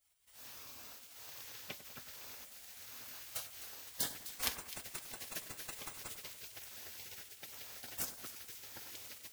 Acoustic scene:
kitchen